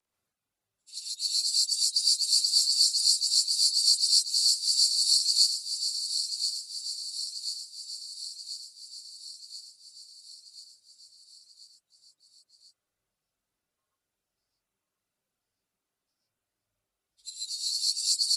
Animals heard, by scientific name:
Pholidoptera aptera